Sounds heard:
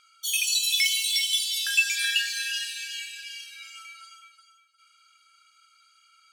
chime, bell